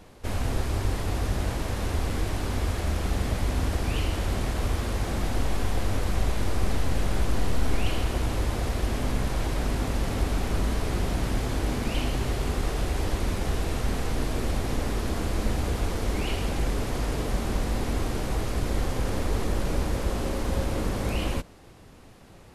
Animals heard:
Great Crested Flycatcher